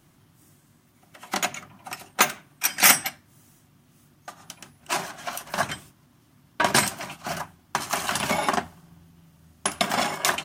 Tools being moved around in a toolbox